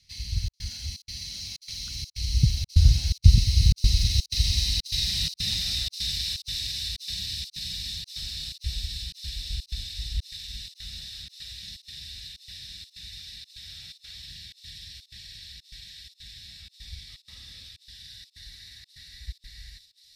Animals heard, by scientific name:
Psaltoda harrisii